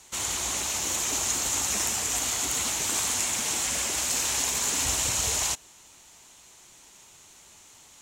Fountain Atmosphere
Sound of a fountain flowing
Atmosphere, Fountain, Water